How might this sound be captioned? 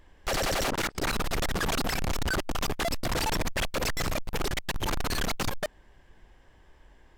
Scrambled eEgss
experimental, circuit-bent, bending, rythmic-distortion, just-plain-mental, coleco, murderbreak, core, glitch